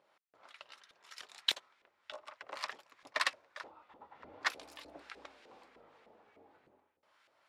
keys in ignition and start